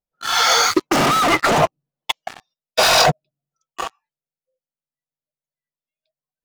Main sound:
cough